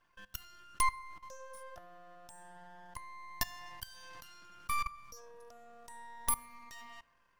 glockenspiel (made by "Sankyo, Japan") playing "Jingle bells")
jingle-bells, glockenspiel